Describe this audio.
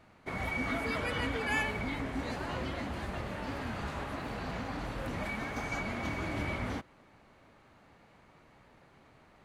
marcha de las putas y maracas 02 - comienza la marcha
Conversaciones en un fondo de Calle 13 hasta que se escuchan los primeros gritos.
gritos, leonor, crowd, silvestri, protest, putas, santiago, calle, chile, marcha, street, protesta, maracas